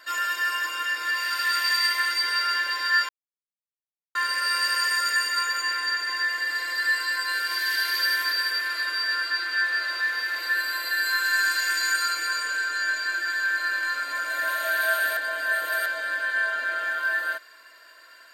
Ambience, Wind Chimes, A
Then I added some extra reverb and EQ'd out the bass in Audacity and this is the result. I'll never have a use for it, so perhaps someone else will.
An example of how you might credit is by putting this in the description/credits:
Originally edited using "Paul's Extreme Sound Stretch" Software and Audacity on 31st August 2016.
ambience, soundscape, chimes, unicorns, calm, bright, paulstretch, wind, chime, rainbows, magic, background, stretch, ambiance, sparkling, sparkle, shimmering, shimmer, paul